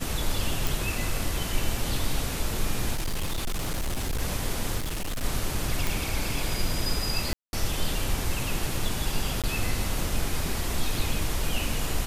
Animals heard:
American Robin, Black-throated Green Warbler, Red-eyed Vireo